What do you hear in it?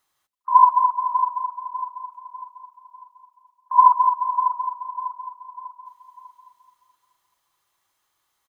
Submarine Sonar
Sonar ping of a submarine.
military, ping, radar, scan, sea, sonar, submarine, underwater, vessel, water